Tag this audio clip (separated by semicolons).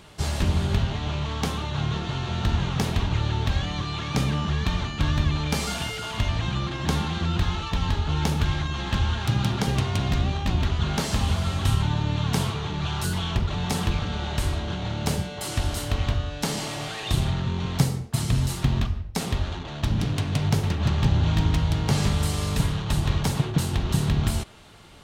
Backing; Heavy; Rock; Metal; Rhythm; Guitar; Drums; Hard; Music; 120; Bass; Loop; BPM